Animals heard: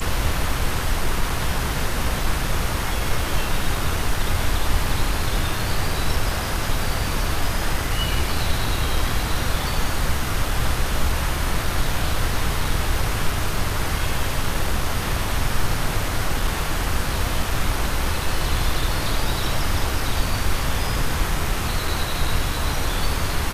Ovenbird, Winter Wren